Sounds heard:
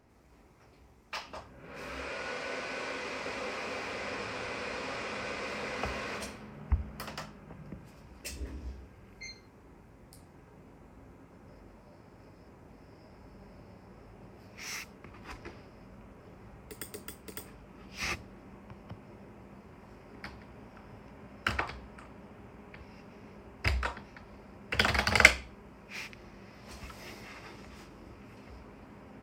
keyboard typing